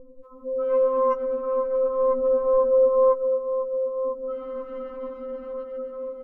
Guitar swell 1
Some guitar chords with volume pedal and fx
ambient, guitar, delay